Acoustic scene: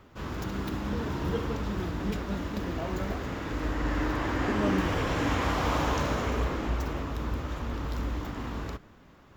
street